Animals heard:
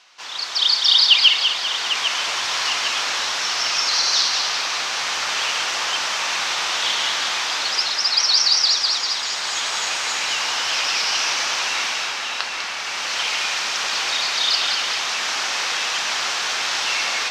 American Robin, Black-and-white Warbler, Black-throated Blue Warbler, Chestnut-sided Warbler, Mourning Warbler